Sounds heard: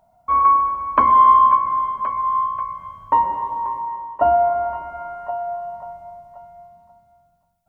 piano, keyboard (musical), musical instrument, music